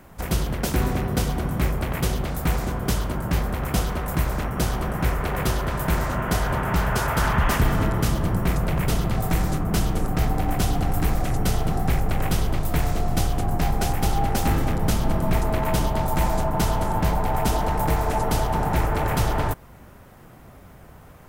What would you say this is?
Action music loop with dark ambient drones
An old unfinished loop I made in FL Studio (version 6 at the time I believe). It contains some dark ambient drones in the second half that adds a bit of mysteriousness to it.
action, ambient, chase, dark, drone, ethereal, loop, music, mysterious, tension